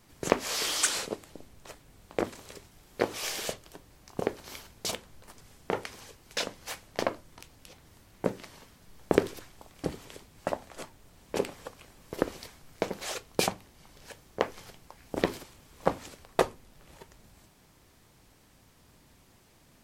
lino 12b squeakysportshoes shuffle threshold
Shuffling on linoleum: squeaky sport shoes. Recorded with a ZOOM H2 in a basement of a house, normalized with Audacity.
footstep, footsteps, walking